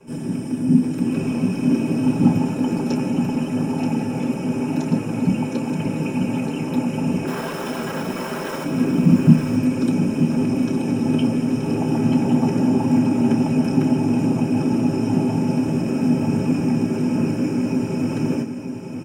Inside a plastic cup upside down under the faucet recorded with laptop and USB microphone in the bathroom.
bathroom, foley, under